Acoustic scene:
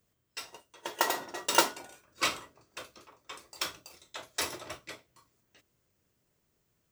kitchen